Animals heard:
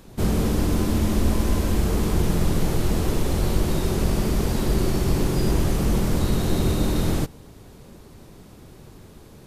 Winter Wren